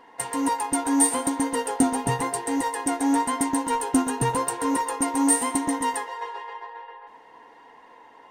video game 6
Trancy repetitive section of track.
repetitive, loop, non-sample, epic, free, original, music, griffin, track, electronic, trance, tune, danny, tv